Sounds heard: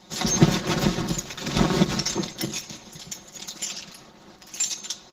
footsteps, keychain